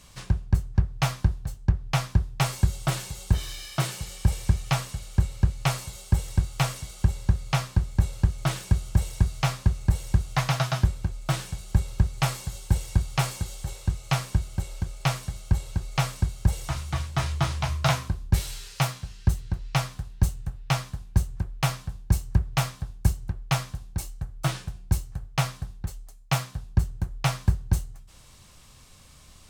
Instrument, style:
drum kit, rock